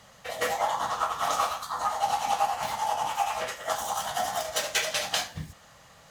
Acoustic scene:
restroom